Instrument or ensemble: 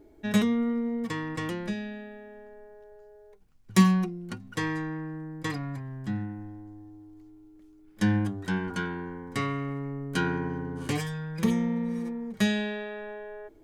acoustic guitar